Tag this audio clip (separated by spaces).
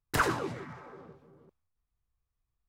gun blaster sci-fi weapon Star-wars laser